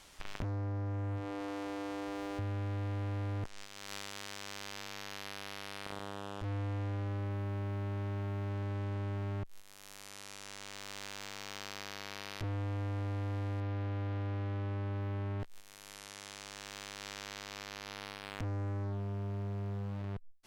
EM magnetic valve01
electromagnetic scan of a magnetic valve opening and closing. sounds a lot like synthesized sound.
electromagnetc, electronic, pulse, scan, synthesizer, valve